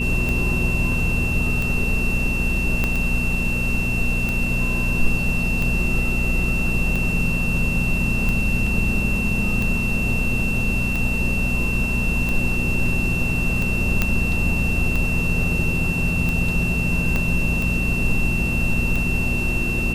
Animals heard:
Yellow-rumped Warbler